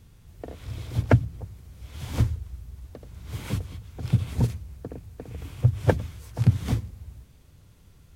04 Renault duster Gearbox
Sound of Renault Duster gearbox inside car
car, duster, gearbox, renault